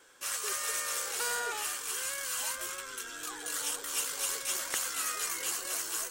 New Years, yelling, noisemakers, count down, distorted CEDARWOOD Lake Muskoka, 000101
New Years Eve countdown, outside, cold, small crowd (1999/2000). MiniDisc recorder with Sony ECM-DS70P.